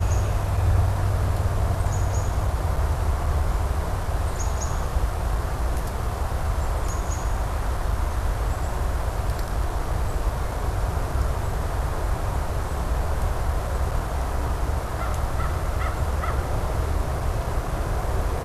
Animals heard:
American Crow, Black-capped Chickadee